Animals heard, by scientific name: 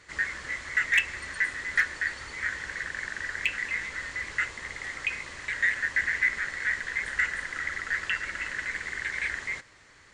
Boana bischoffi, Sphaenorhynchus surdus